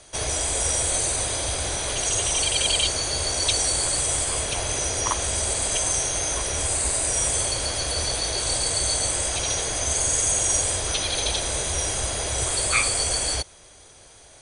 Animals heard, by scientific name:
Boana albomarginata, Phyllomedusa distincta, Scinax rizibilis